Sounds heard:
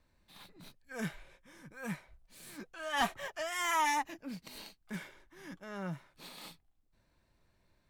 crying and sobbing, human voice